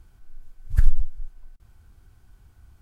11 -Movimiento rapido
sonido de algo moviendose rapido
foley, movimiento, rapido